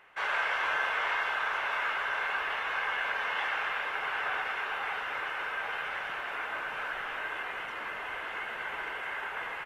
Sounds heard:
train, rail transport, vehicle